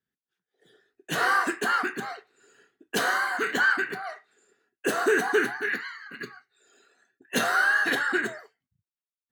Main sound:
cough